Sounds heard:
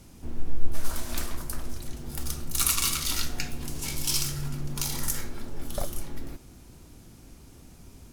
chewing and mastication